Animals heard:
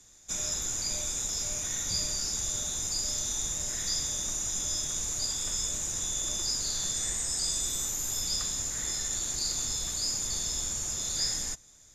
Ferruginous Pygmy-Owl, Tawny-bellied Screech-Owl, unidentified bird